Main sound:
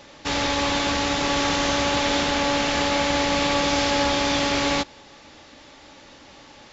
fan